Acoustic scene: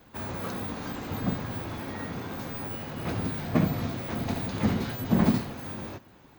bus